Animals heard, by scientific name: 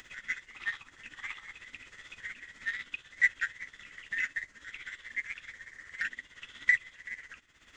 Boana bischoffi, Dendropsophus nahdereri, Leptodactylus latrans, Scinax perereca, Sphaenorhynchus surdus